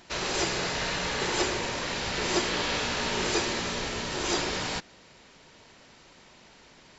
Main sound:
slide rail